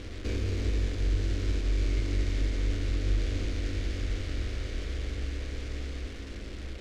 ufo-explosion-3
Sounds used in the game "Unknown Invaders".
gun, game, space, ship, alien, galaxy, ufo